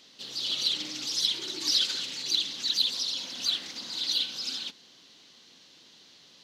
20120429 small village 06
Peaceful spring ambiance with birds chirping and cooing, barking dogs, a distant motorcycle... Recorded in the little town of Paymogo (Huelva province, Andalucia, S Spain) using Frogloggers low-noise stereo pair (BT 172-BI), FEL Battery Microphone Amplifier BMA2, PCM M10 recorder
field-recording, village, Spain, country, ambiance, House-sparrow